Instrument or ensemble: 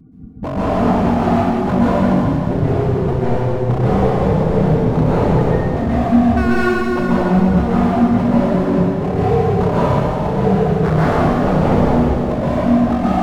acoustic guitar